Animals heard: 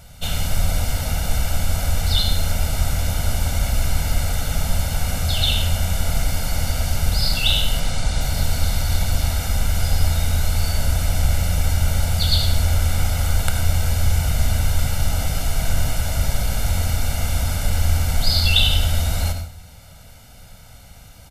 Eastern Wood pewee, Ovenbird, Red-eyed Vireo, Yellow-rumped Warbler